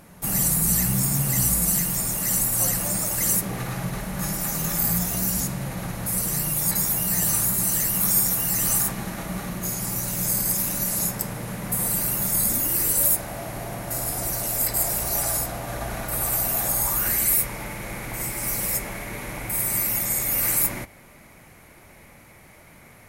Oporto Afilador Oporto 2009
Simply, this is a recording of a knife grinder's in the market of Bolhao, Porto